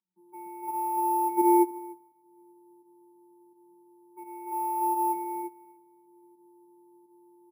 An abstract electronic sound produced using oscillator/Arpeggiator/LFO/delay vst´s and and edited in audition.
perhaps suitable for dark ambient industrial soundscapes / sound design